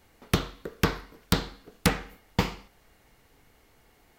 hija balon 2.5Seg 24
ball, bounce, Bouncing